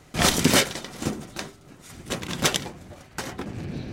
Metallic noises. A bit crushy, thrashy, breaking sounding. Recorded with Edirol R-1 & Sennheiser ME66.
break, breaking, breaks, crash, crashing, crush, crushing, iron, metal, metallic, noise, noises, thrashing, trash, trashing